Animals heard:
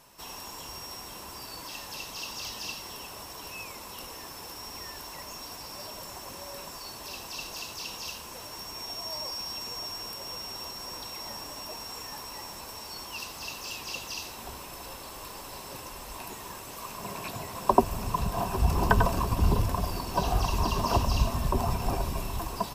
African Emerald Cuckoo, Cinnamon Bracken-Warbler